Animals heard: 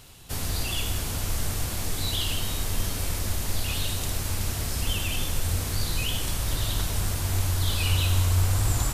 Black-and-white Warbler, Hermit Thrush, Red-eyed Vireo